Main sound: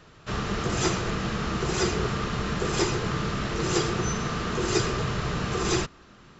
slide rail